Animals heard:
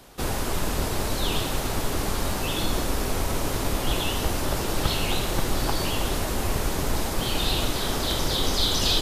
Ovenbird, Red-eyed Vireo